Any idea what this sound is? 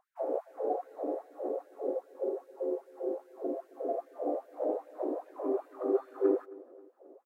Dark Ambient - Pad
Another dark ambient done with a Legowelt sample, wich consist of sounds from the Roland JV 2080. Also used my Kurzweil SP4-8 keyboard. Hope you like it.
Environment, Atmosphere, Dark, Ambient, Horror, Drone, Scary